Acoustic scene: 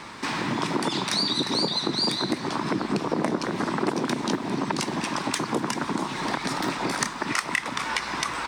park